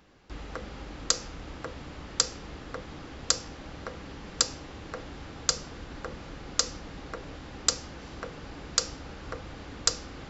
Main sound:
valve